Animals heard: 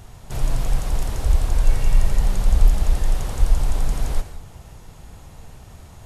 Wood Thrush